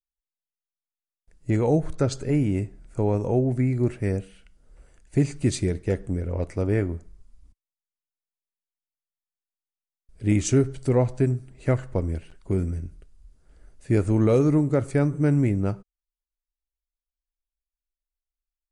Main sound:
speech